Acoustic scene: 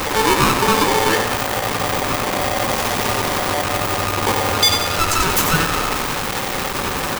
bus